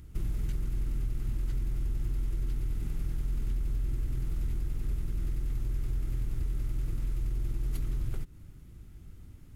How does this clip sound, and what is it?
uaz469 inside 061015
Recording from inside the car named UAZ 469, russian military jeep. Car is going in late morning in city with calm traffic.